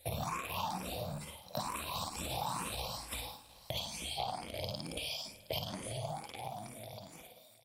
A creepy zombie voice for all your post apocalyptic creations!
Also sounds a bit like Gollum at times ;)
recorded with a Røde NTG-1 mic and a Tascam DR40